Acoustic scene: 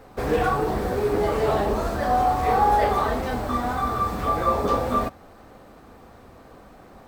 cafe